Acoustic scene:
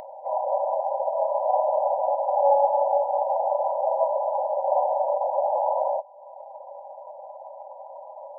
crowded indoor